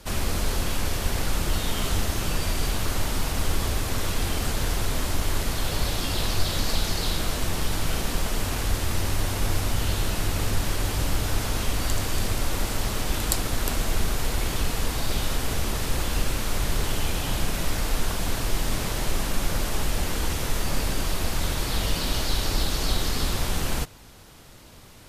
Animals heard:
Ovenbird